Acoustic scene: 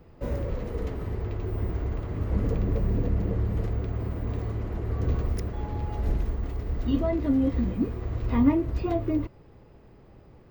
bus